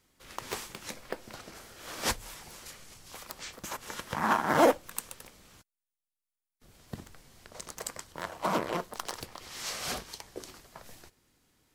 soil 17d boots onoff
Taking boots on/off on soil. Recorded with a ZOOM H2 in a basement of a house: a wooden container placed on a carpet filled with soil. Normalized with Audacity.
step, footstep, steps, footsteps